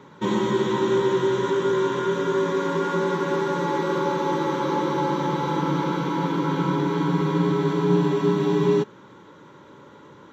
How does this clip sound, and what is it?
An evolving, mysterious drone perfect for sci-fi movies. Sample generated via computer synthesis.